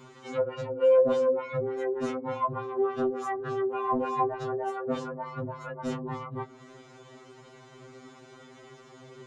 wahwah, hard limited